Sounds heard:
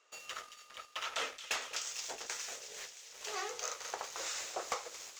door open close, footsteps